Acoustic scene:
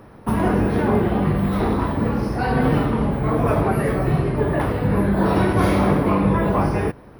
cafe